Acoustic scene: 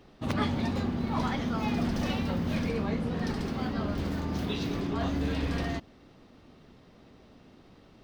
bus